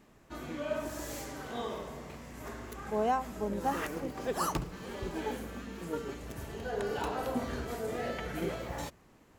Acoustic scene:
cafe